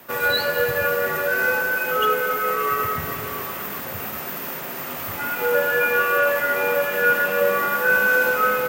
hemglass horn
This is a sound of Sweden, "hemglass" is what you should think everytime you hear it.
city, icecream-bell, mist, horn, urban